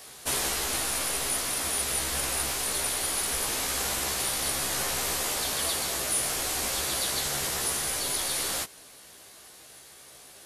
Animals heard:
American Goldfinch